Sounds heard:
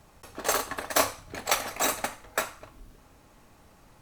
cutlery and silverware, domestic sounds and home sounds